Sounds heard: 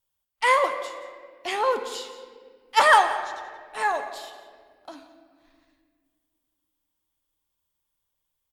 human voice